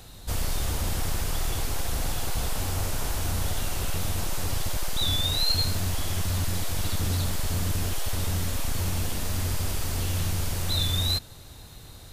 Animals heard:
Blue-headed Vireo, Eastern Wood pewee, Ovenbird, Red Crossbill